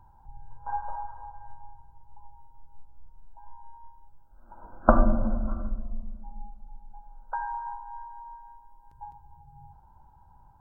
horror ambient factory
Sound of chains and the ticking on an iron rail mixed together and proccesed. Creates the sound of a creepy factory perfect for horror themed projects.
Sounds recorded with a phone and edited with audacity.
horror, sinister, factory, thrill, anxious, suspense, haunted, scary, creepy, terrifying, spooky, ambient